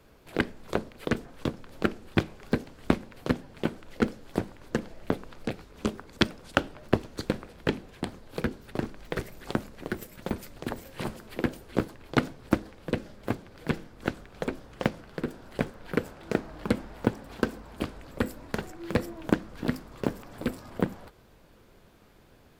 1 man running on pavement
pavement, footsteps